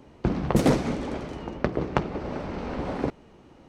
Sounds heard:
fireworks, explosion